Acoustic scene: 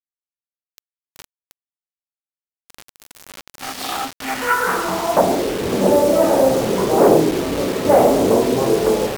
restaurant